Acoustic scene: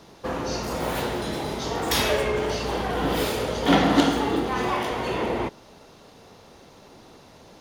restaurant